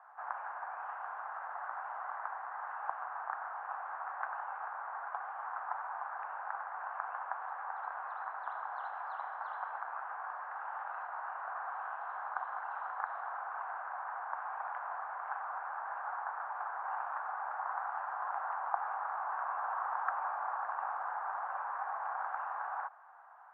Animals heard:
Eastern Wood pewee, Ovenbird, Red-eyed Vireo